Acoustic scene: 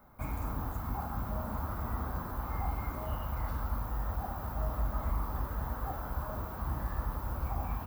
park